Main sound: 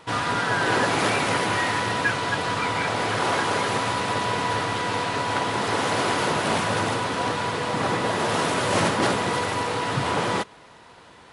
ship or boat